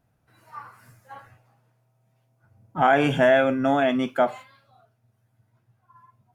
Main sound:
cough